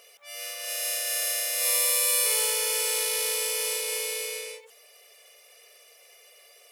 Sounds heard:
harmonica, musical instrument, music